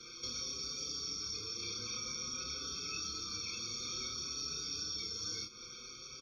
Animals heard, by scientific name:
Magicicada septendecim